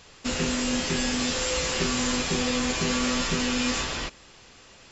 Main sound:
slide rail